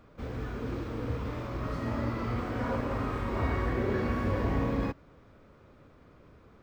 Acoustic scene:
cafe